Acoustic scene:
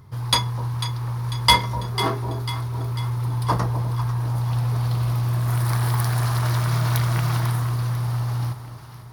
kitchen